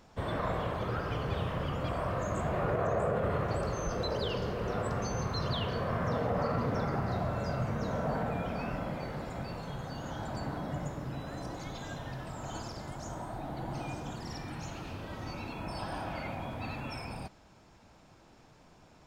Park Ambient Berlin Pankow
Recorded on a sunny afternoon at Berlin Pankow Park.
Lots of bird sounds, kids playing in the background and people chatting. 2 Airplanes and churchbells at the end.
Park, Public, Town, Parksounds, Urban, People